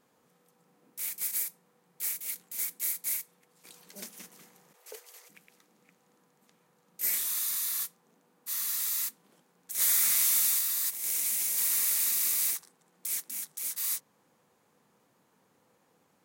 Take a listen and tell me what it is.
SFX - aerosol can spray
Close-pespective recording of an aerosol deodorant can spraying and being shaken. Various spray lengths.
Recorded for a sound design class prac using a Zoom H6 recorder with ZY capsule set to 90º.
aerosol, air, can, deodorant, spray, spray-can, spraying